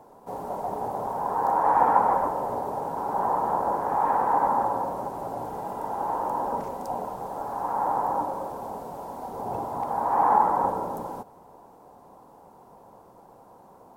BB 0101 catenary
Contact mic recording of the Brooklyn Bridge in New York City, NY, USA. This is the inner southwest catenary cable on the Brooklyn side, sampled from the pedestrian walkway. Recorded April 11, 2011 using a Sony PCM-D50 recorder with Schertler DYN-E-SET wired mic attached to the cable with putty.
contact-microphone, field-recording, PCM-D50, bridge, contact-mic, wikiGong, Brooklyn-Bridge, mic, steel, DYN-E-SET, Schertler, Sony, cable, Brooklyn-side, contact